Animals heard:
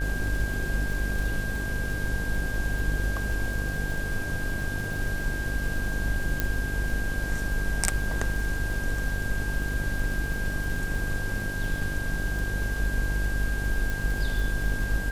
Blue-headed Vireo